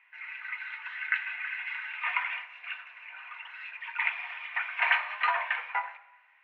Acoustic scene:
kitchen